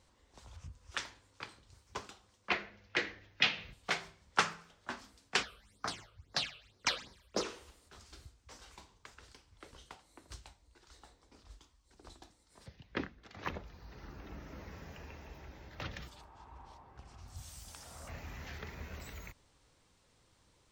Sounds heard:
footsteps, window open close